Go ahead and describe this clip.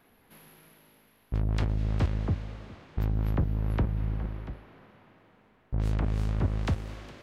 Pulsing rumbling drone sound i made on a my Behringer Model D analog synthesizer synced up with a TD-3, recorded with reverb and delay effects in Ableton Live. Some processing was done later in Adobe Audition to finalize this sound.
Close, drone, oscillator, Movie, Metallic, Noise, Mechanical, Synthetic, LFO, Robot, Machine, Factory, Buzz, Metal, Ambience, Industrial, resonating, modeld, Artificial, Hum, Ambient, Low, Cinematic, Buzzing, pulsing, Ambiance, Machinery, analog